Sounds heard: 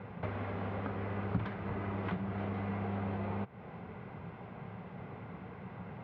door open close, keychain, vacuum cleaner